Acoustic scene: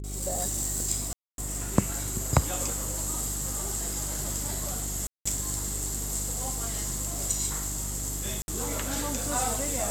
restaurant